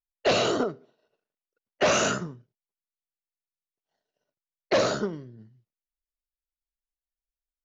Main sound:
cough